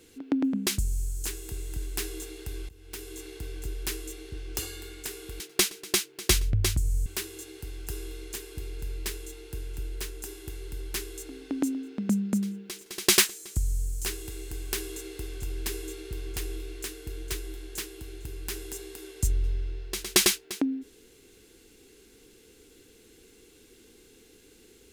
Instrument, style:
drum kit, latin